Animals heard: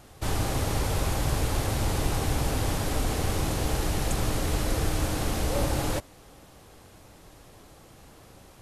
Barred Owl